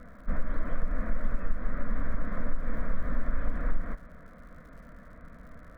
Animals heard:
Ovenbird, Red-eyed Vireo